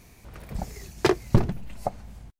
Chair Hydraulic down
The hydraulic from an office chair.
chair, hydraulic